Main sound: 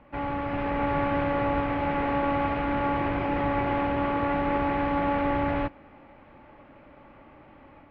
fan